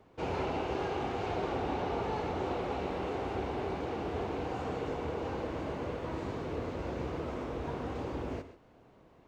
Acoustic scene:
subway station